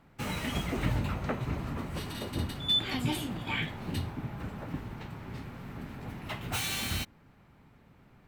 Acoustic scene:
bus